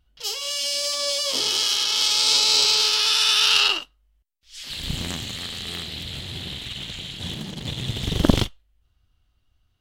Random Balloon Sounds
Some unused balloons sounds